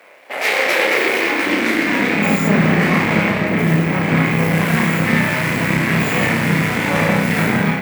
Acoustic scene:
cafe